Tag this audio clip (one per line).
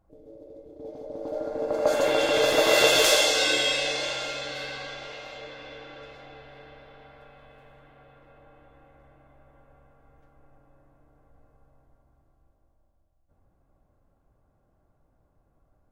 attack
cymbal
long
roll
swell